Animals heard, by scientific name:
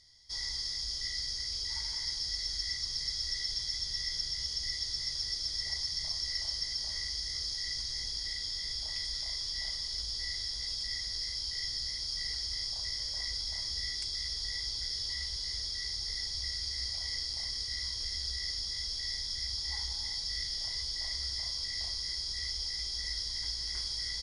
Boana albopunctata, Boana lundii